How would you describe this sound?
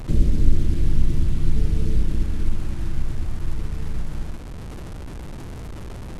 a dark drowsy stab from a horror film i scored; made in Native Instruments Kontakt and Adobe Audition